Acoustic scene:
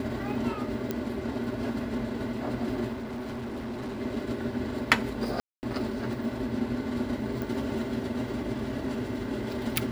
kitchen